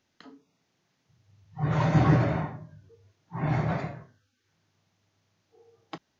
heavy scrape
I recorded someone pushing a couch into place and it came out quite well so I decided to upload it. This could be a useful sound effect in animations and/or movies in which you do not have the original sound.
brush, brushing, grind, grinding, heavy, pull, pulling, push, pushing, scrape, scraped, scraping